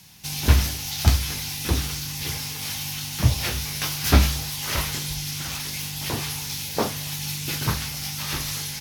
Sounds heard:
footsteps, running water